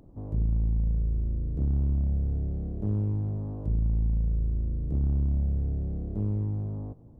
Bass loop for hip hop music